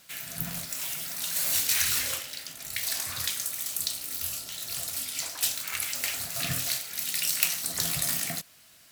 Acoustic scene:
restroom